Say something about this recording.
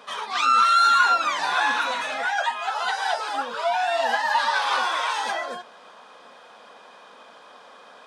Party then screams 2
Second take - A group of people talking as if they were at a party or gathering - then something HORRIBLE happens. This was made for background audio for a play in Dallas. Recorded to a Dell Inspiron through Audigy soundcard, simple stereo mixer and two SM58 microphones
crowd, human, soundeffect